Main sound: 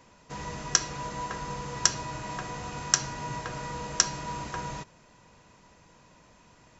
valve